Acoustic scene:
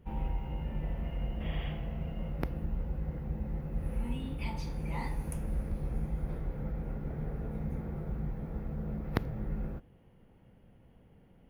elevator